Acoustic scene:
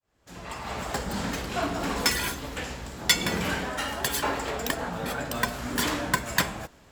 restaurant